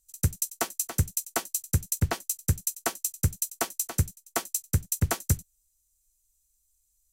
SMG Loop Drum Kit 1 Mixed 160 BPM 0097
160-BPM, drumloop, kick-hat-snare